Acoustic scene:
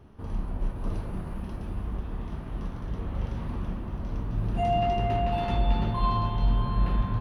elevator